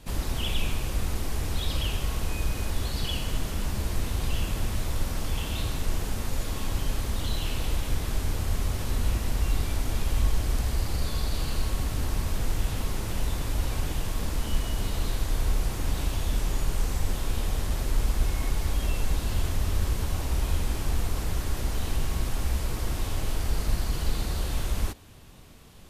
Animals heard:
Blackburnian Warbler, Hermit Thrush, Pine Warbler, Red-eyed Vireo